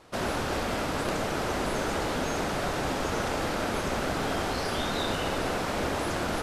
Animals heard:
Rufous-breasted Wren